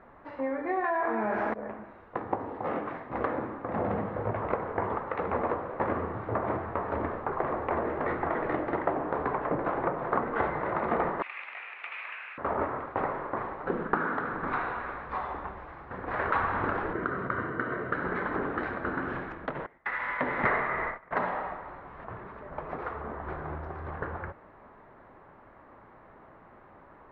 From summer 2008 trip around Europe, recorded with my Creative mp3 player.Walking out of our house in an old building, down the stairs, through the garage and out the door with suitcases and all!